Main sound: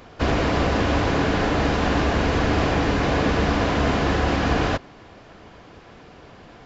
fan